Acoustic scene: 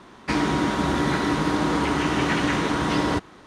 park